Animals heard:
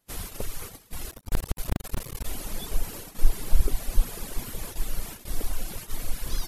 Hawaii Amakihi